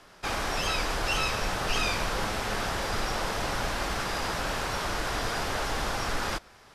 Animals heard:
Brown Jay